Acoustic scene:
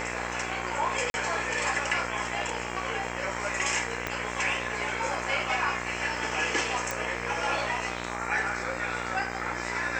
restaurant